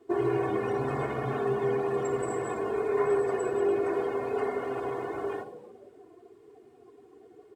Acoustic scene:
elevator